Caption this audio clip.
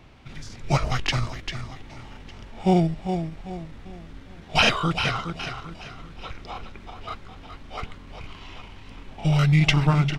low pitch version of: what will I do, being tormented by a demon. Done with audiocity with echo by Rose queen of scream